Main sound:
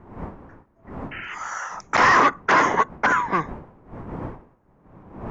cough